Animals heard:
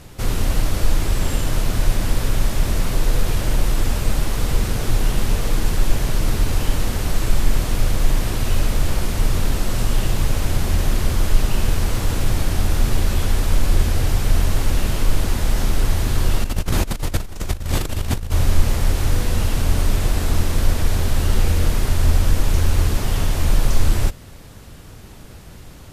Hermit Thrush, Red-eyed Vireo